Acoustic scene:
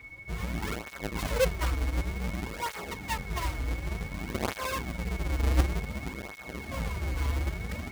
residential area